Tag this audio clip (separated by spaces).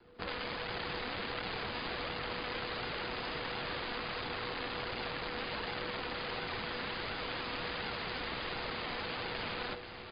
Canada Montreal space mall center shopping heavy people steps echo open